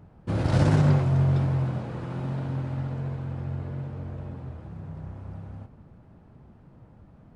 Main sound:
car